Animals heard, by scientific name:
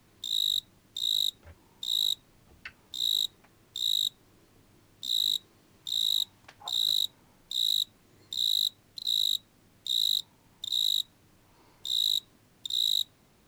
Eumodicogryllus bordigalensis